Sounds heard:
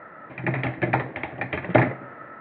keyboard typing